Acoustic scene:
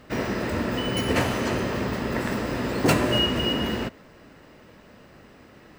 subway station